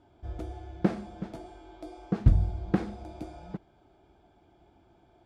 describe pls
trip hop-11
trip hop acoustic drum loop
loops, drum, acoustic